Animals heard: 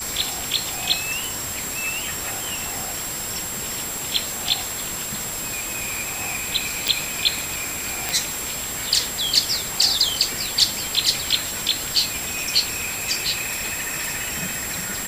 Gray-backed Camaroptera, Green Woodhoopoe